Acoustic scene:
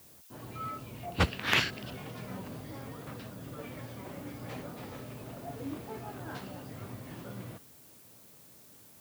crowded indoor